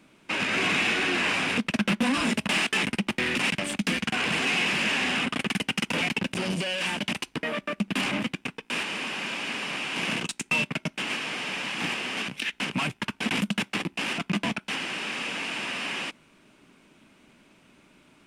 FM Radio Scrubbing
a radio scrubbing thru FM stations in LA
radio, scrubbing